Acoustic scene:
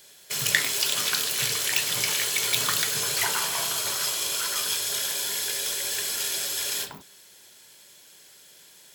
restroom